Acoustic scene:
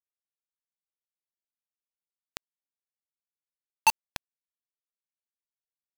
residential area